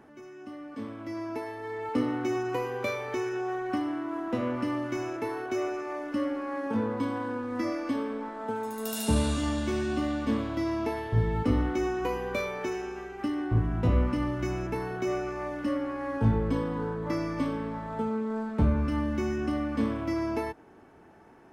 It's time for an adventure
A calm melody and sound, it is supposed to create a feeling of being in fairy tale or some fantasy world. Enjoy!
Tranquility, Adventure, Medieval, Fantasy, Fairy-tale